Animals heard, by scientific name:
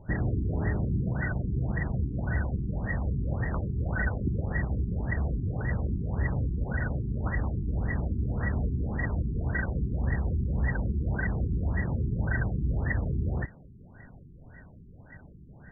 Oecanthus fultoni